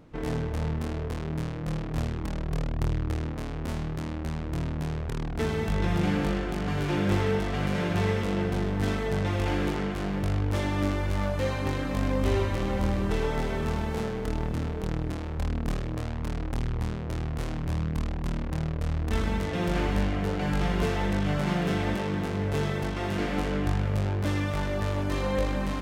A simple synth theme I made using arpeggio effect. Could be used in a 80's setting. Enjoy!